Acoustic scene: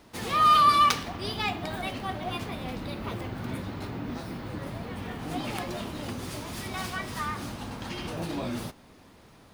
park